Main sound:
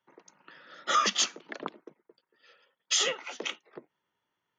sneeze